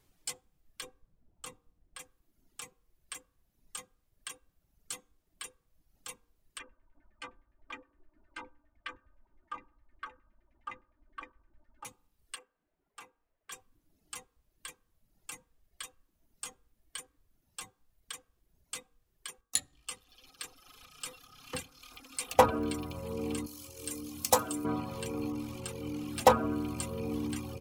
Pendulum clock
My wall clock from the year 1913. Nice slightly irregular tick-tock sound, one'clock chime and later eight o'clock chime. Near the end winding-up sound.
Recorder: PC, Lexicon Alpha
Microphone: DEXON MC100 condenser microphone
Processing: None
chime, clock, pendulum, pendulum-clock, tick, vintage, wall-clock